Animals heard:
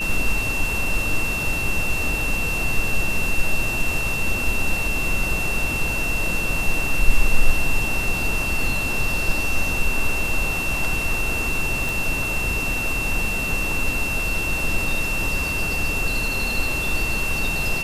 Black-throated Blue Warbler, Winter Wren